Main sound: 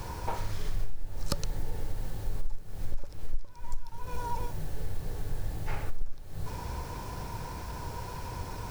mosquito